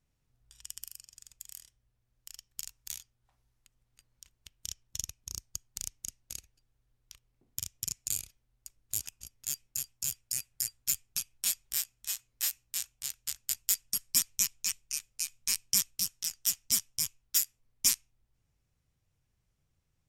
Knife-Spoon
Using a serrated knife on the edge of a small spoon, recorded with Neumann TLM103
knife, metal, rattling, saw, serrated, small, spoon